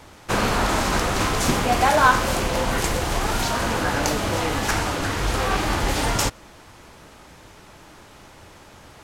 Thailand Chiang Mai market int light calm mellow